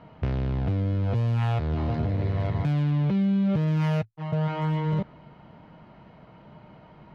20140316 attackloop 120BPM 4 4 Analog 1 Kit ConstructionKit BassAmpedWeirdDelay2
This loop is an element form the mixdown sample proposals 20140316_attackloop_120BPM_4/4_Analog_1_Kit_ConstructionKit_mixdown1 and 20140316_attackloop_120BPM_4/4_Analog_1_Kit_ConstructionKit_mixdown2. It is the bass loop which was created with the Waldorf Attack VST Drum Synth. The kit used was Analog 1 Kit and the loop was created using Cubase 7.5. Various processing tools were used to create some variations as walle as mastering using iZotope Ozone 5.
120BPM, ConstructionKit, bass, dance, electro, electronic, loop, rhythmic